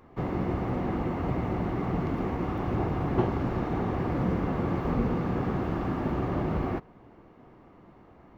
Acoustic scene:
subway